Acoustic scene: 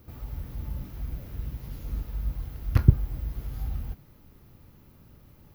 residential area